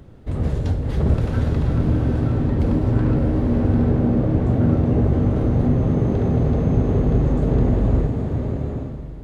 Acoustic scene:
bus